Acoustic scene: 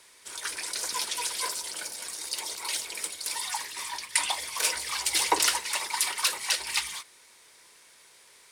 kitchen